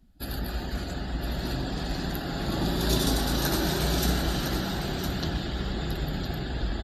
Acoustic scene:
street